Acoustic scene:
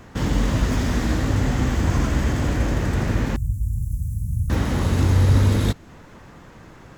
street